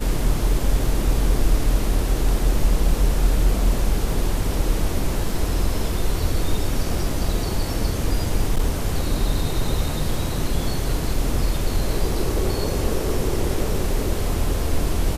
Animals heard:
Winter Wren